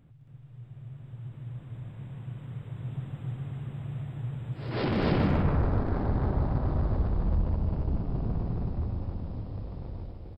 Explosion sound created at work with only the windows sound recorder and a virtual avalanche creation Java applet by overlapping and applying rudimentary effects. This is shock wave approaching at high speed.